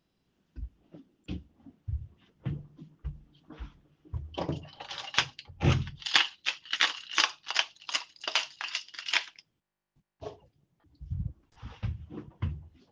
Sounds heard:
footsteps, keychain